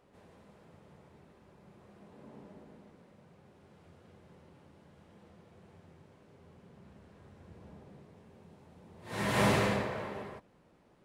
An effected file of the noise from a "blow hole" seaside along the north side of Oahu in Hawaii
rem, breathe, sleep, dreaming, daemon, monster, dragon, breathing